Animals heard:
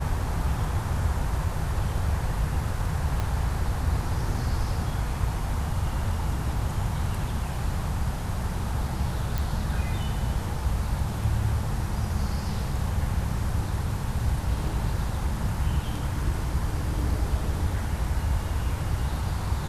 Wood Thrush